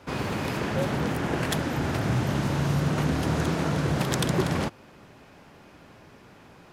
city street noise
A short walk through downtown Indianapolis at around 11:00 A.M.
traffic, ambiance, noise, street, urban, city